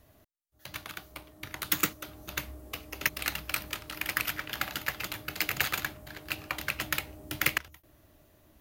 keyboard Typing
Recorded audio of me, typing on a keyboard. And edit the audio in Audacity . Well kinda.
Typing, computer, Keyboard